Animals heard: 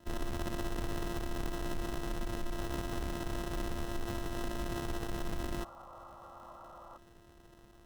Hawaii Amakihi